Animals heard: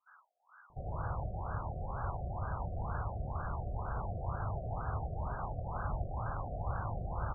Song Sparrow